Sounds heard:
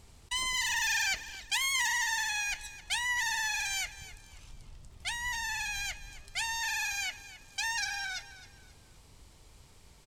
bird, wild animals, animal